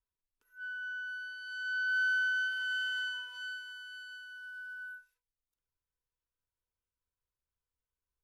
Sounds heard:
wind instrument and woodwind instrument, musical instrument, music